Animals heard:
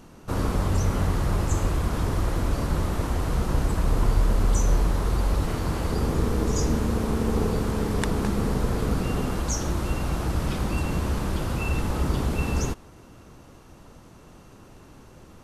Melodious Blackbird, Rufous-capped Warbler